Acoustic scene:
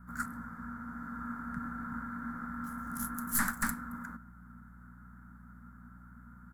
kitchen